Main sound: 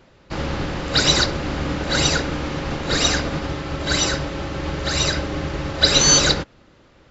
slide rail